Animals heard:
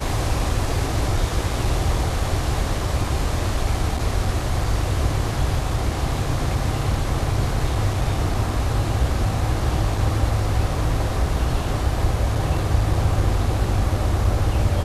unidentified bird